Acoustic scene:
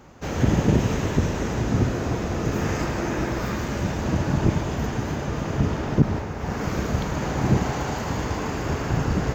street